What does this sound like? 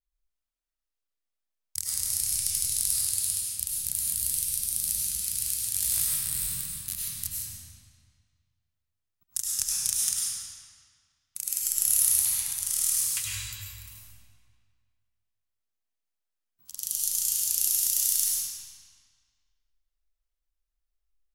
Beads-Pulled-by JGrimm
Various zipping sounds. Great for cartoon animation vids.
USES: Cartoon car driving off. Robot movements. Titles, words, and letters sliding from the side of the screen.
Use the zipping sound of the beads being pulled to create a feeling of something moving from here to there by editing the sound.
-[ RECORDING INFO ]-
Created by pulling a long strand of Christmas Tree beads in my hands while in front of the mic.
STUDIO MIC: AT4033
RECORDED IN: Adobe Audition 3
MASTERED: Using EQ, Compressed, Noise Gated, and Normalized to -.1
*NO CREDIT IS EVER NEEDED TO USE MY SAMPLES!
car, cartoon, robot, sounds